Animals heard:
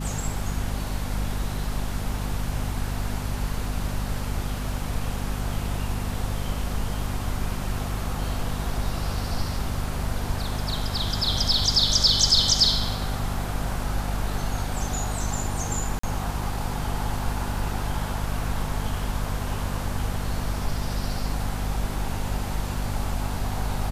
Blackburnian Warbler, Ovenbird, Pine Warbler, Scarlet Tanager